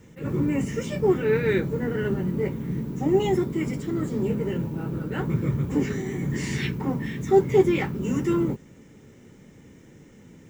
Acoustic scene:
car